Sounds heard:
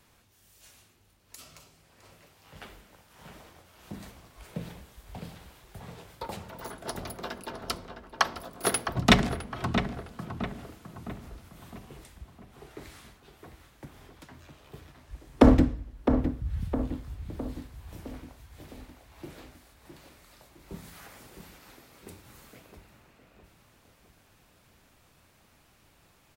door open close, footsteps, keychain